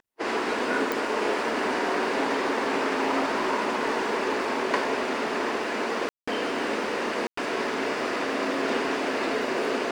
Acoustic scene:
street